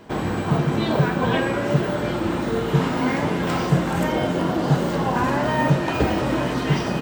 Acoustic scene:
cafe